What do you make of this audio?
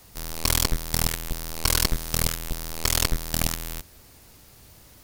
check your volume! Some of the sounds in this pack are loud and uncomfortable.
A collection of weird and sometimes frightening glitchy sounds and drones.
The power's out and all systems are offline, then the emergency backup program flickers into life.
Created in audacity by importing a bmp file into audacity as raw data
audacity, buzz, computer, data, glitchy, machine, raw, robot, science-fiction